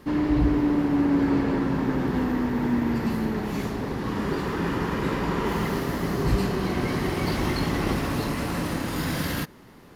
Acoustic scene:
residential area